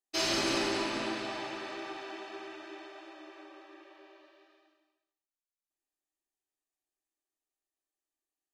A dismal sound intended to emphasize a feeling of horror and doom. This is a sound I created in FL Studio quite a while back. It's mostly synthesized bells, with a string-like tail at the end.
emphasis, hit, horror, intense, jump, panic, scare, shock, startle, stinger, terror